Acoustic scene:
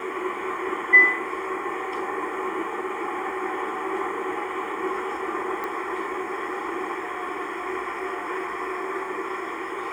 car